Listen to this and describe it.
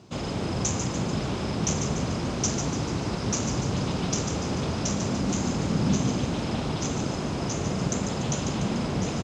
An overlook above a tree-studded valley - evening falls
As I rounded the bend in the gravel road, the woods opened out and I found myself on an overlook above a beautiful tree-studded valley with a stream winding through the grass. As the valley grew darker, most of the birds stopped singing. Distant thrushes were still audible, perhaps from another meadow where the top of the sun was still visible above the hills.
Recording date: July 15, 2013, early evening.
ambiance, birds, crickets, evening, field-recording, nature, unedited, west-virginia